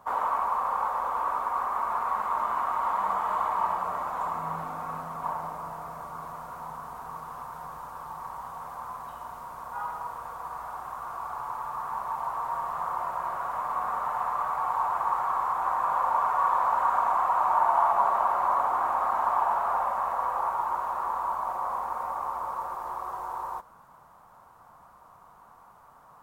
SC Agnews 01 power pylon
Contact mic recording of a power pylon (marked PLM NAJ 1) on Lafayette Street in Santa Clara, California, in the Agnews district by the old sanitarium. Recorded July 29, 2012 using a Sony PCM-D50 recorder with a wired Schertler DYN-E-SET contact mic. Traffic noise, resonance.